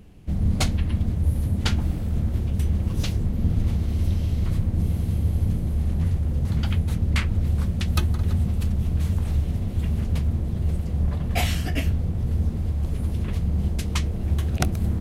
train ride in germany
ICE ride from göttingen to berlin
fahrt, field-recording, ICE, zug